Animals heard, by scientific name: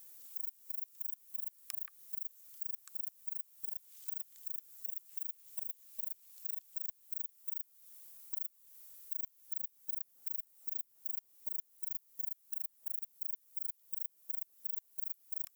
Baetica ustulata